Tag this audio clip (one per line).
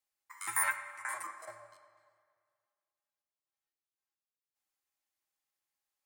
alien
beep
computer
spacious
synthetic
voice